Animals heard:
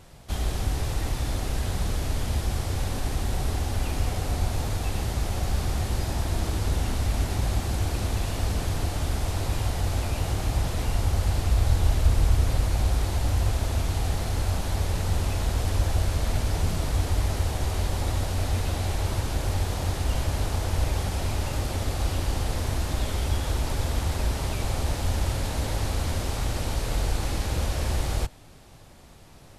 unidentified bird